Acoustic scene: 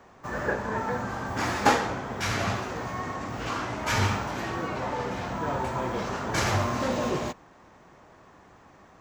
crowded indoor